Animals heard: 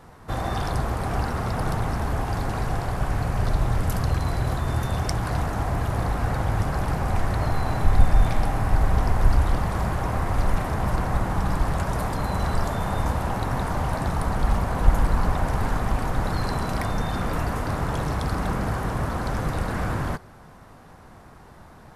Black-capped Chickadee